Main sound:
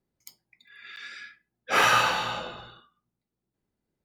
sigh